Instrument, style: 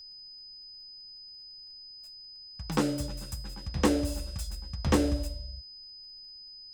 drum kit, neworleans